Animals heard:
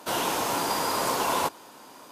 Black-throated Green Warbler, Red-eyed Vireo